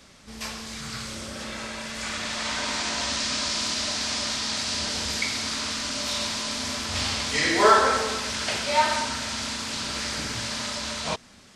georgia informationcenter stall
The acoustically interesting bathroom inside the Georiga Visitor Center recorded with DS-40 and edited in Wavosaur.
road-trip, field-recording